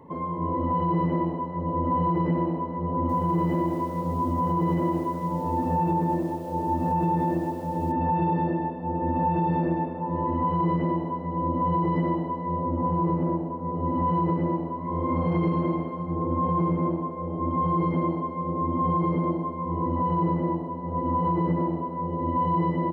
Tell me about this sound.
Unsafeness - retro 80s ( Suspence type)
darkness, retro, 80s, Unsafeness, dark, suspence